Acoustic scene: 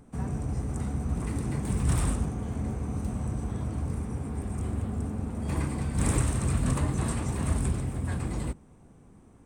bus